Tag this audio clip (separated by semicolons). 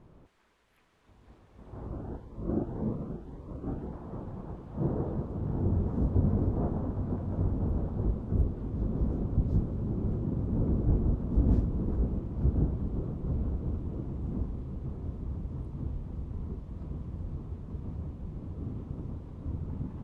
west-coast; north-america; ambient; storm